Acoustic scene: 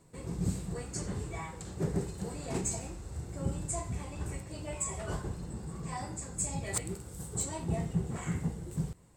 subway